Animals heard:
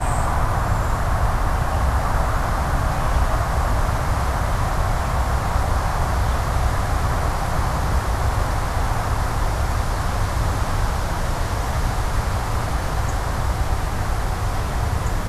Cedar Waxwing